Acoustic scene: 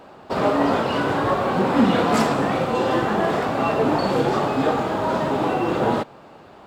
crowded indoor